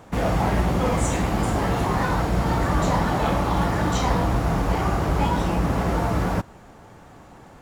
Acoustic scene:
subway station